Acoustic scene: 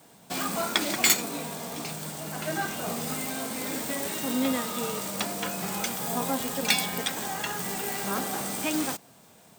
restaurant